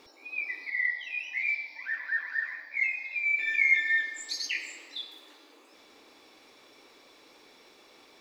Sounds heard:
bird, wild animals, animal